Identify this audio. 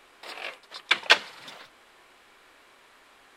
Old door close
A realistic, old closing door sound, for example RPG, FPS games.